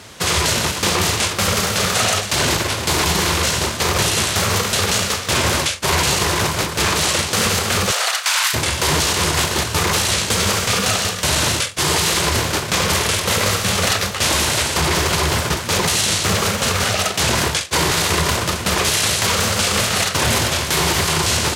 AntonMachines perc loop
240bpm 4/4 percussion loop derived from Anton's excellent "Gritty Machines" sample pack. Used Metasynth and selected a preset pattern.
industrial, beats, motors, 240, 4-4, motor, metasynth, machines, industry, gritty, synthesized, loop, machine, percussion, anton, 240bpm